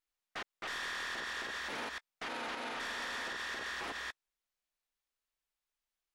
113 beat sperm innit
113 beats per minute... uhh. another remix of samples by kat.
loop, drumloop, glitch, know, dont, noise, bpm, thing, 113, circuit-bent